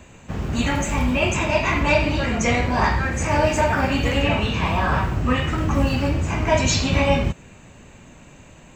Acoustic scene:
subway